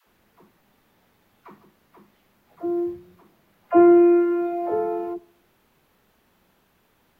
Playing a Pleyel piano, with some background noise